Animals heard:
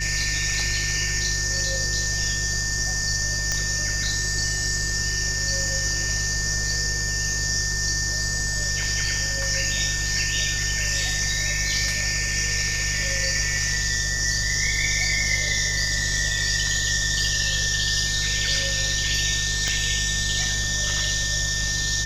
Gray-fronted Dove, Plumbeous Antbird, Rufous-fronted Antthrush, Thrush-like Wren